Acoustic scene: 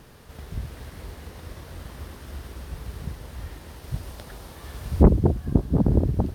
residential area